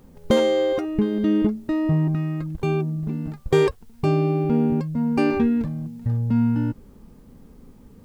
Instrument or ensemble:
acoustic guitar